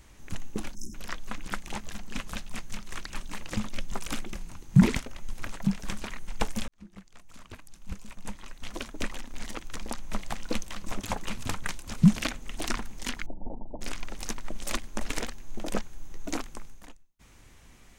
092207 - listerine clean
Bottle of orange Listerine being manipulated in a pretty wonky manner. Recorded in stereo on a Micro Track field recorder.